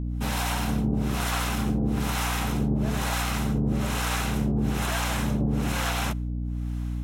India Backwaters House-Boat 1 (Engine Sound, Waves, Low Voices)
India Backwaters House-Boat no. 1. The outboard engine was always on, so you hear its noise, the waves and low voices
Anchor, Backwaters, Birds, Engine, Field-recording, House-Boat, India, Voices, Water